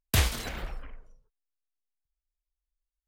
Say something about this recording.
SCI-FI Weapon Shot (Dry)
Sci-fi style gun shot. Not a laser.
sfx, scifi, shot, sounddesign, soundeffect, sound-design